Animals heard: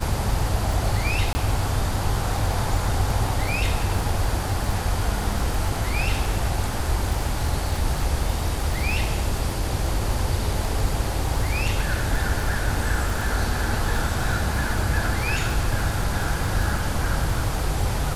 American Crow, Great Crested Flycatcher